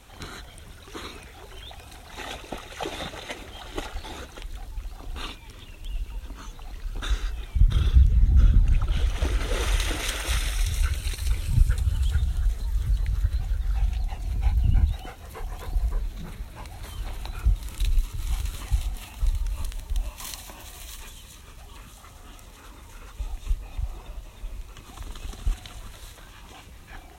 Dogs barking, splashing, panting
Some dogs play in a lake. Barking, jumping in to collect sticks, splashing, shaking and panting. Some birds and unfortunately some wind. The loud dog bark is a Rhodesian Ridgeback - Great Dane cross.
barking, dogs, panting, splashing